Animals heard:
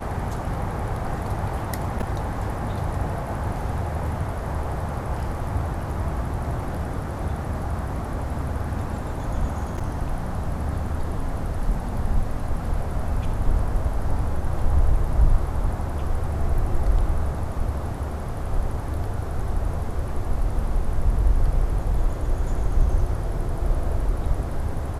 Common Grackle, Downy Woodpecker